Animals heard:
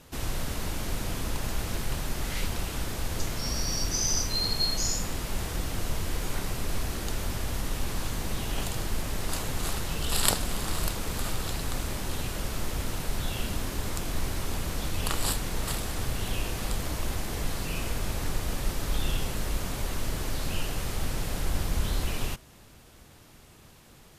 Black-throated Green Warbler, Red-eyed Vireo